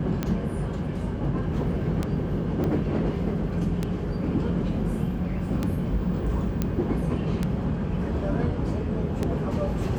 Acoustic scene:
subway